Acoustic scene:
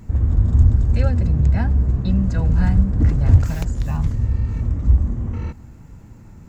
car